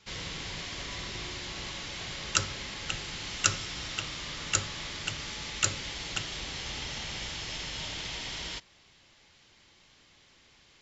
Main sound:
valve